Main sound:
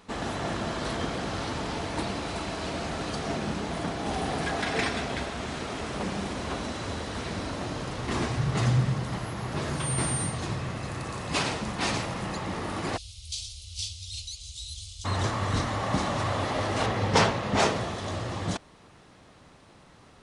bus